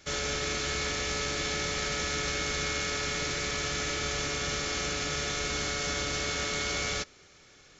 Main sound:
pump